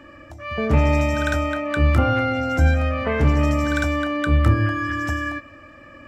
Desert Snake
High noon in snake town. Watch out for the eagles soaring overhead!
desert, game, music, loop, background, western, guitar, mexico, snake, trumpet, wild-west, cartoon, shaker, eagles